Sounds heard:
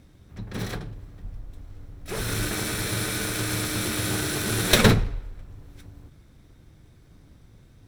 tools